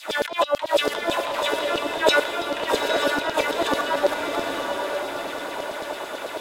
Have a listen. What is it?
fiddle melody 05
here the fiddler is picking the strings with his fingers as opposed to
bowing it (as is heard in my other fiddle samples on this site)